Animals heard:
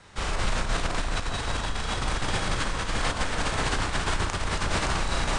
Black-capped Chickadee